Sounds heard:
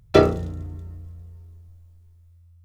piano, keyboard (musical), musical instrument, music